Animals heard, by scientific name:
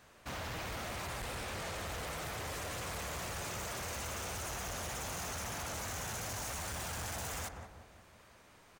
Chorthippus biguttulus